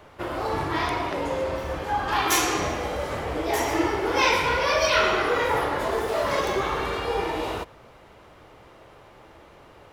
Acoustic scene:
crowded indoor